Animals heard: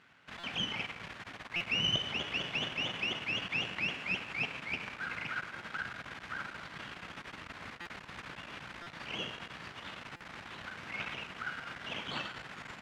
American Crow, Blackburnian Warbler, Great Crested Flycatcher, Red-eyed Vireo